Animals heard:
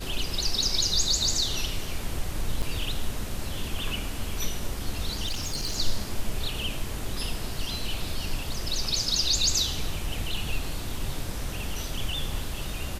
Chestnut-sided Warbler, Hairy Woodpecker, Red-eyed Vireo